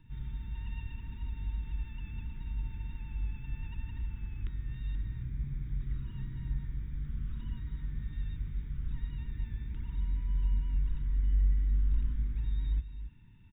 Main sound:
mosquito